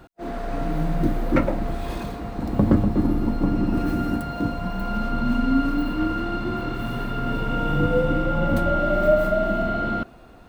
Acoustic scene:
subway